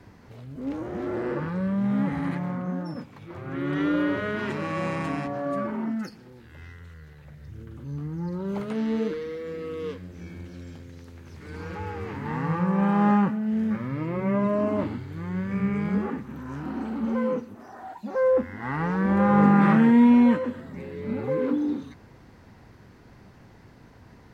Amb cow dogs cowboy gaucho ST
Herd of cows, with gauchos cowboys whistling and dogs barking.
cowboys, cows, dogs, herd